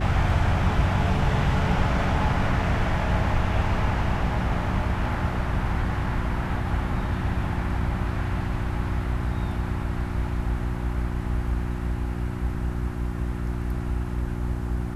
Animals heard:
unidentified bird